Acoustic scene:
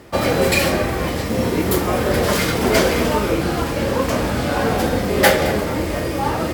restaurant